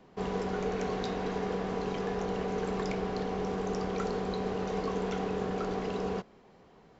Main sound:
pump